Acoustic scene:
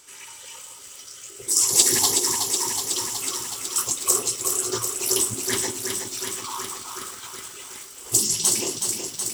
kitchen